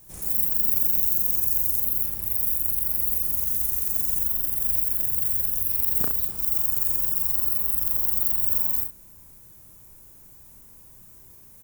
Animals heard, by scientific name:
Chorthippus biguttulus